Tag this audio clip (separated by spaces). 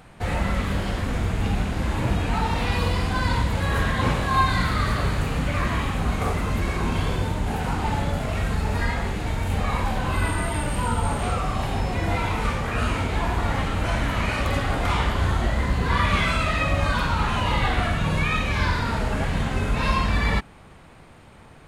footsteps cars